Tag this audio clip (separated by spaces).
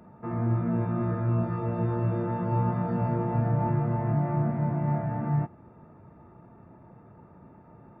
beat beep bop created dance electronic electronica loop loops Manipulated music Sample song sound track